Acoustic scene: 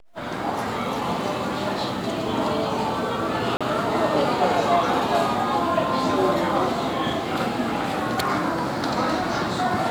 crowded indoor